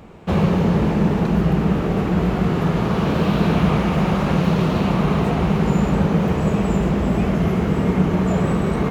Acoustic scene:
subway station